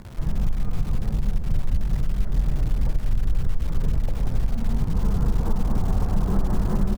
We record the sounds of some greenneck ducks, coots and other water birds in the "Aigüat". We could hear the airplanes and the roosters of our village.